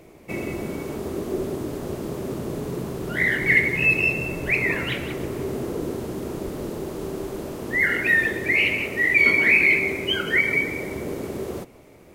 Blackbird Sweden long
A blackbird singing at night. Long version. Recorded in Sweden during springtime.
bird, birds, blackbird, koltrast, night, singing, song, Sweden